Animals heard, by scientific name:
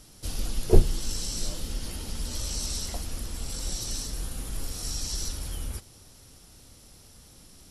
Neotibicen robinsonianus